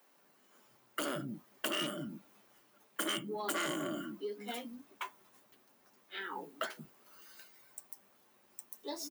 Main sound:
cough